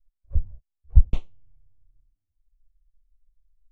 whip (dry)
This whip effect is made up of two elements - the whoosh sound is a USB direct link cable twirled in the air. The Pop is a shortened recording of a BlackCat small firecracker - both recorded with a Sony ECM-99 Stereo microphone to SonyMD. No effects were added, other than to increase the volume, and fade out some of the room noise around the whip sounds.
environmental-sounds-research, field-recording, soundeffect